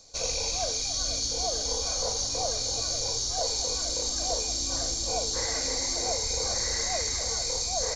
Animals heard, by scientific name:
Boana albopunctata, Boana lundii, Physalaemus cuvieri